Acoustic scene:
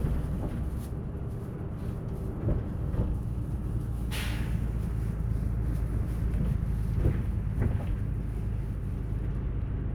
bus